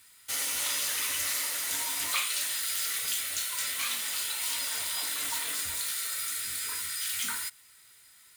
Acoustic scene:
restroom